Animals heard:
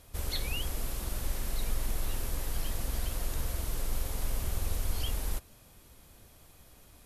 Hawaii Amakihi, House Finch